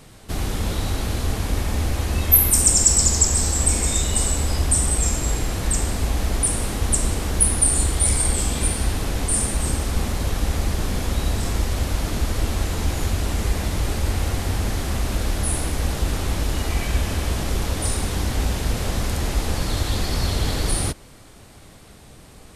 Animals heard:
Common Yellowthroat, Wood Thrush, unidentified bird